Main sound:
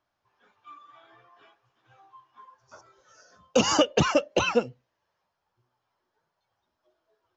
cough